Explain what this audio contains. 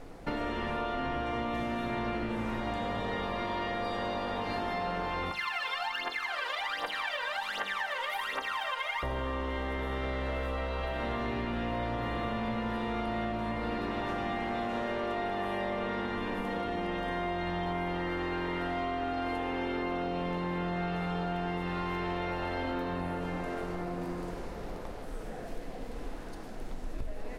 H1 Zoom. Cathedral at castle in budapest with tourists with someone playing the organ every now and then